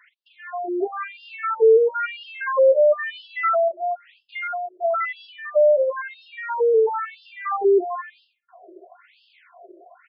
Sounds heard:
wind instrument and woodwind instrument, musical instrument, music